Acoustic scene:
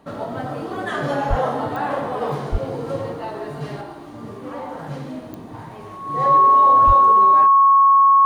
crowded indoor